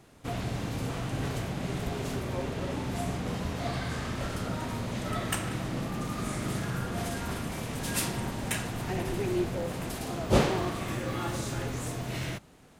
For most of this recording, my girlfriend and I were in the meat section so for most of this recording the sound is dominated by the sound of the refrigerators in addition to the cart and customer ambience.
Nice sound of a cart passing at 0:50.
At 3:31, my girlfriend and I start heading away from the meat section; by 4:15, refrigerator sound starts to fade until the last 30 seconds or so of the recording is mostly supermarket ambience without the refrigerator sound.
ambient, ambiance, atmosphere, supermarket, field-recording, background, soundscape, ambience, background-sound